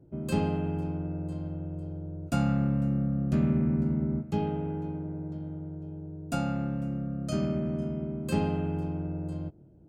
a gentle loopable acoustic guitar riff. Guitar only or with 4 bit pad or lsd waves for your enjoyment! As always you can use the whole riff or any part of it to do with as you please.